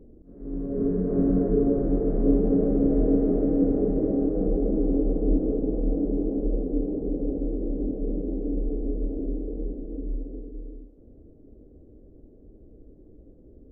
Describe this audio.
Dark Emptiness 023
soundscapes, flims, pad, sound, terrifying, cinematic, atmo, drone, dramatic, ambient, dark, sinister, experimental, tenebroso, film, creepy, oscuro, suspense, drama, effects, atmosphere, deep, game, terror